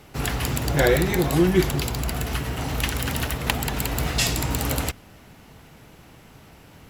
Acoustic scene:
crowded indoor